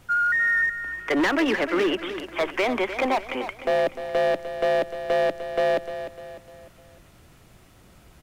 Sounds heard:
telephone, alarm